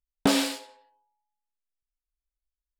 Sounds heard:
snare drum, drum, percussion, musical instrument, music